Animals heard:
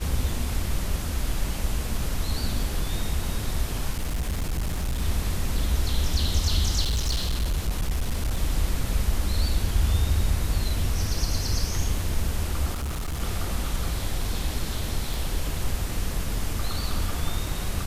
Black-throated Blue Warbler, Eastern Wood pewee, Ovenbird, Yellow-bellied Sapsucker